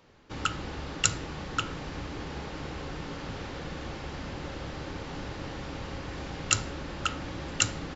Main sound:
valve